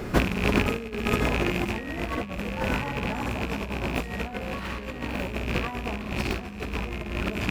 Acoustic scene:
cafe